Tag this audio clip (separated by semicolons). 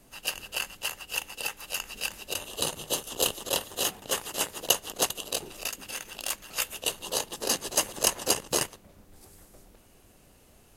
Belgium; Brussels; Jans; Molenbeek; mySound; Sint